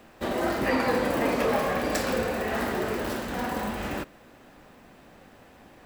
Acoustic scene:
subway station